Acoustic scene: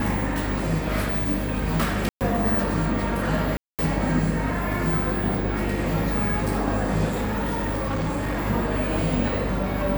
cafe